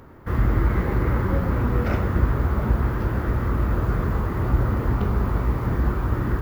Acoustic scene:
residential area